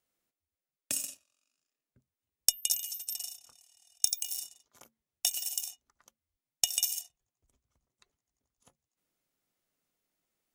hucha cerdo ceramica monedas- ceramic piggy bank
hucha cerdo ceramica - ceramic piggy bank
cerdo, ceramic, hucha, bank, ceramica, piggy, coins